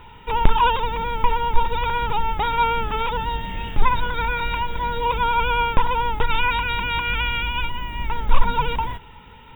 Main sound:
mosquito